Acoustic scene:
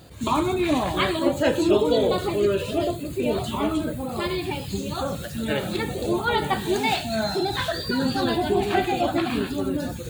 park